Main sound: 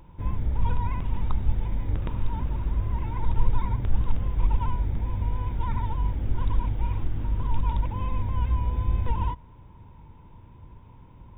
mosquito